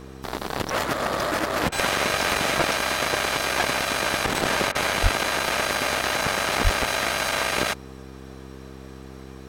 macbook sleeping mode
recorded with induction coil